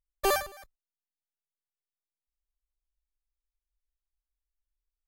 A retro video game menu select sound effect. Played when a player selects a menu option.